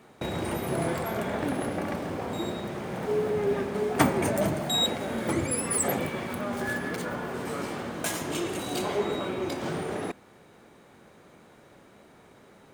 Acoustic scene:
subway station